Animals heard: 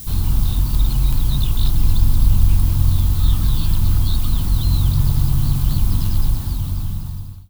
Eurasian Skylark